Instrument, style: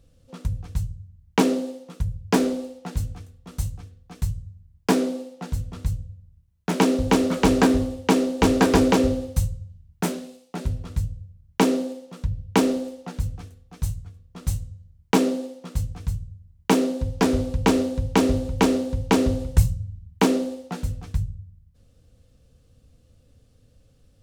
drum kit, hiphop